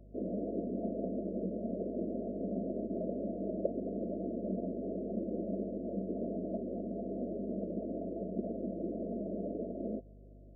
03.River-Nevis-Rapids
Sound of the waterfall and rapids on river Nevis.
waterfall, river, water